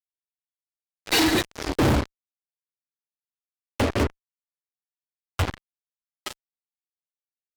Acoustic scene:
kitchen